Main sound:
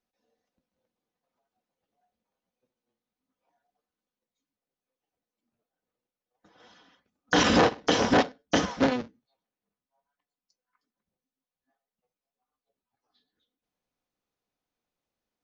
cough